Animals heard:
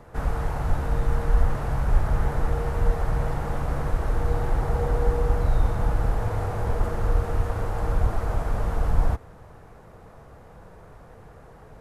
Red-winged Blackbird